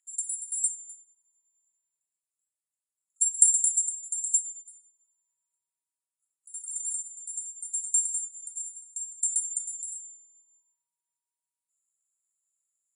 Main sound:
bell